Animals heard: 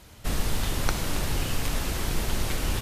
Red-eyed Vireo